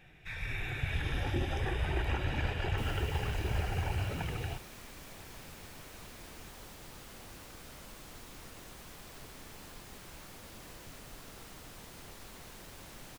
Ah-5 Near Exhaust 1
Recording of the exhaust on an Ah-5 freeflow helmet at about 16m. Ah-5 is the mdern version of a Siebe Gorman or a Mark V. Audio taken from a GoPro H4 Black.